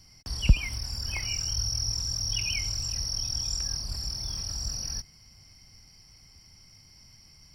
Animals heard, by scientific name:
Anaxipha vernalis